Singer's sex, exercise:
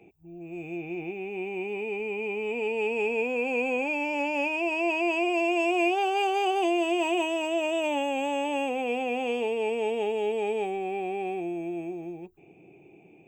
male, scales